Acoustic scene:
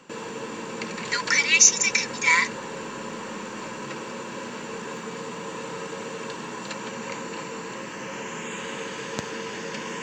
car